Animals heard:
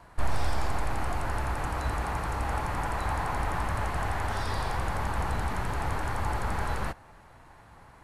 American Robin, Gray Catbird